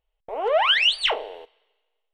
Detector Weeou
A metal detector sound
metal, weou, detector